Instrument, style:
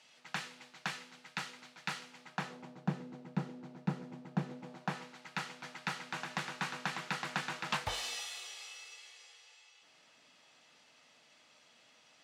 drum kit, jazz